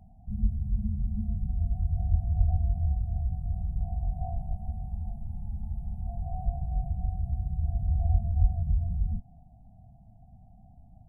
Cavern Ambience Droning
A short loop of a cavern ambiance droning made for a game I'm designing the audio for.